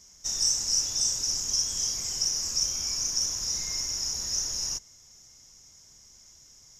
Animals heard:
Plain-winged Antshrike, Yellow-margined Flycatcher, unidentified bird